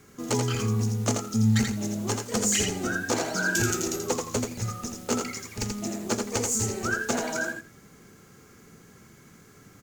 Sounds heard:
acoustic guitar, human voice, guitar, plucked string instrument, musical instrument, music